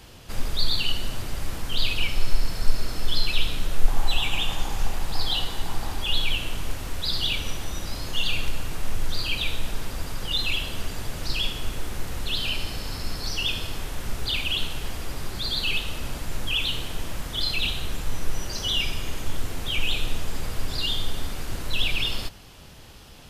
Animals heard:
Black-throated Green Warbler, Blackburnian Warbler, Dark-eyed Junco, Eastern Wood pewee, Golden-crowned Kinglet, Pine Warbler, Red-eyed Vireo, Yellow-bellied Sapsucker